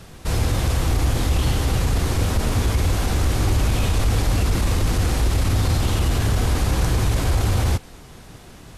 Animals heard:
Red-eyed Vireo